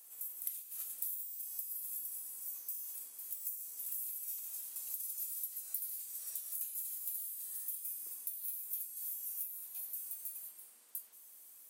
metallic coathook
Note: It sounds far better after being downloaded because it has pretty nice overtones
This shit is meant to tickle your brain :> enjoy